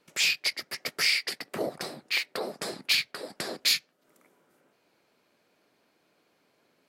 Just a voiced drum pattern I did while testing a microphone. It came out better than I expected.
If you can find a use for it, go nuts.